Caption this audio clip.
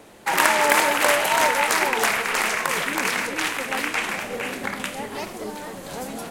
Enthusiastic audience cheering at the end of a show, recorded in a medium sized theatre hall located in Rueil-Malmaison (suburb of Paris, France).
Recorded in November 2022 with a Centrance MixerFace R4R and PivoMic PM1 in AB position.
Fade in/out applied in Audacity.